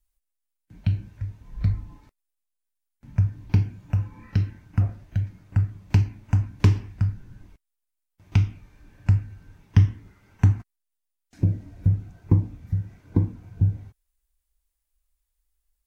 dh footsteps collection
Tapped my finger against my desk (it's wood) to make this sound.